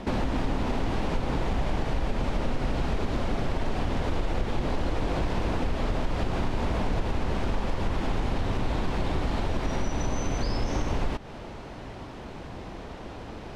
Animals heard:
Black-throated Green Warbler